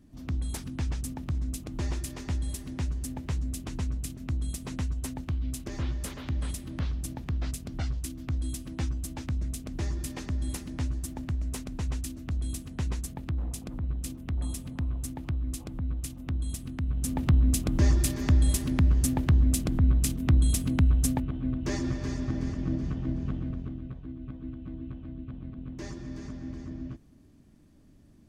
minimal electronic grove Techno loop track
minimal electronic grove _Techno loop track.
synths: Ableton live,Reason
track, techno, electro, kick, sound, sub, bounce, drum, electronic, echo, rave, house, synth, noise, ambient, loop, effect, delay, reverb, minimal, dance, grove, fx, bass